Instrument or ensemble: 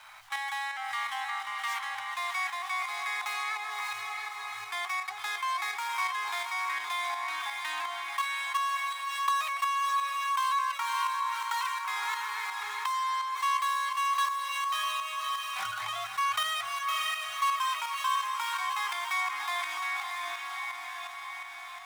acoustic guitar